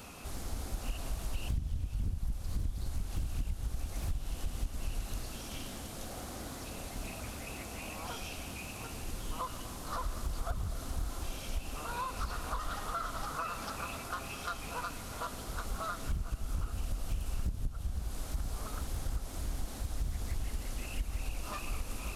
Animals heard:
Blue Jay, Canada Goose, Tufted Titmouse, White-breasted Nuthatch